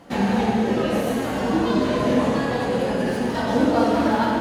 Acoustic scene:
crowded indoor